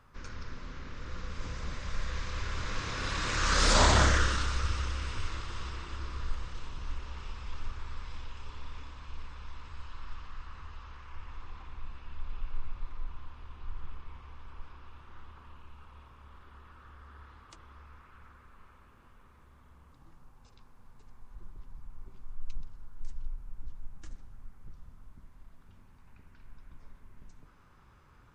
Passing cars
This was recorded in Nr. Nebel, a very small danish city in western jutland. It's simply a recording of mainly cars passing, and some pedestrians in the background.
It's a bit of an experiment also. I was tired of the windshields on my two small microphones on my PR1 portable digital recorder. Too much wind have destroyed way too many recordings, so i decided to do something about it. I found an old foam madras, and cut out two new and bigger windscreens. It helped!
Also i tried to have the microphones point in opposite directions with a full 180 degree difference. I got the result i wanted, a very clear difference in consending an descending (i hope i'm making sense) audio, between the two channels. Great when recording things passing by.